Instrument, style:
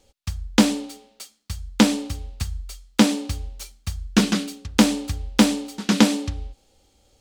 drum kit, rock